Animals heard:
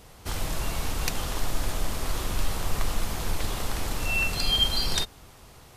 Hermit Thrush